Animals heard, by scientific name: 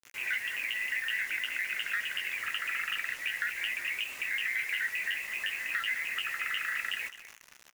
Boana bischoffi, Leptodactylus latrans, Sphaenorhynchus surdus